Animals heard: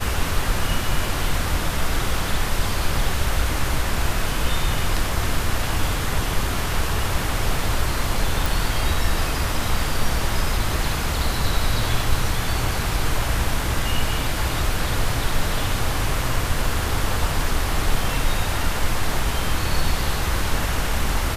Ovenbird, Winter Wren, Wood Thrush